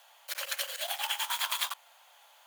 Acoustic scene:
restroom